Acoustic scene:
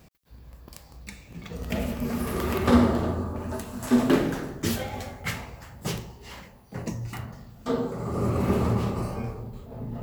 elevator